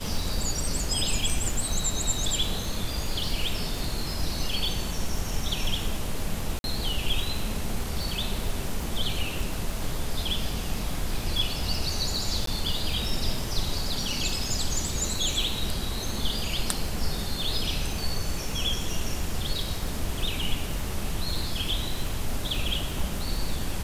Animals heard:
Black-and-white Warbler, Chestnut-sided Warbler, Eastern Wood pewee, Red-eyed Vireo, Winter Wren